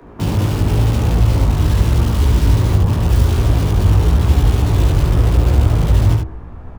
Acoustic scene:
car